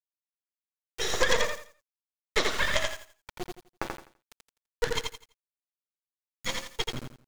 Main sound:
cough